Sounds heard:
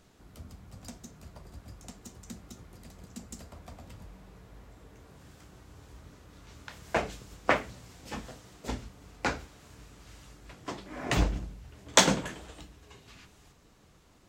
footsteps, keyboard typing, window open close